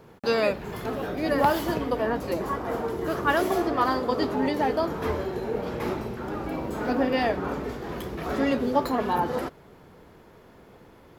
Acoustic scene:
restaurant